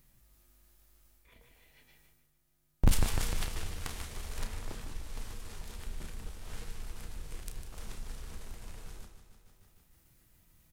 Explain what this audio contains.
Vinyl crackle and hum.
hum, vinyl